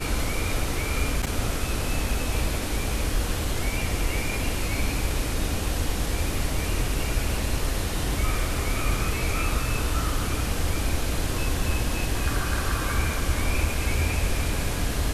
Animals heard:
American Crow, Tufted Titmouse, Yellow-bellied Sapsucker